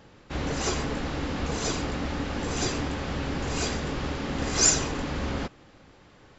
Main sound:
slide rail